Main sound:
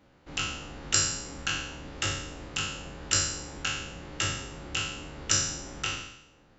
valve